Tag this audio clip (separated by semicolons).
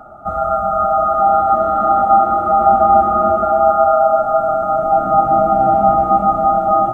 Ambiance; Creepy; Metallic